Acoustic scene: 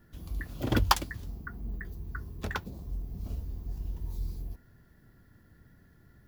car